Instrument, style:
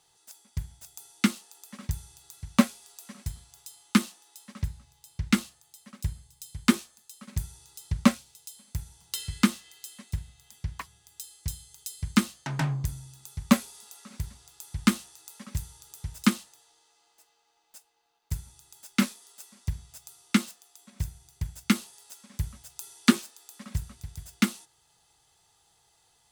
drum kit, rock